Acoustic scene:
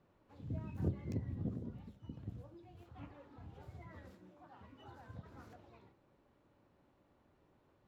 residential area